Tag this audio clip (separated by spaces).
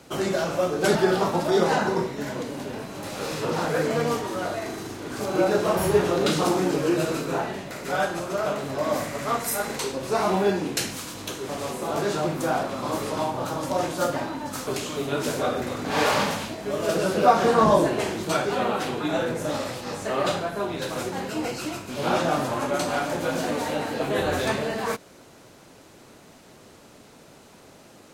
arabic blood medical test hospital active